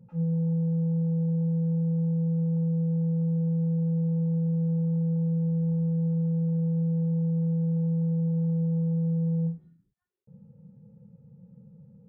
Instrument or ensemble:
renaissance organ